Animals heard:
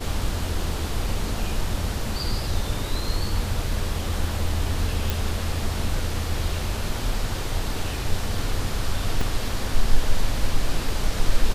Eastern Wood pewee